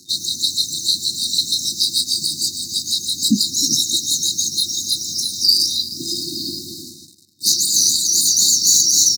Cartoon Spinning (3x)
Three takes of me making a funny spinning noise.